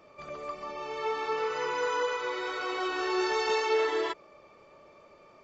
ดนตรีอินโทร-บรรเลง
music intro function